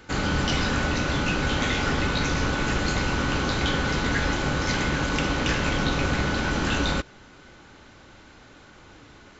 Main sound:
pump